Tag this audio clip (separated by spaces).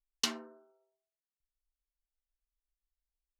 1-shot snare velocity drum multisample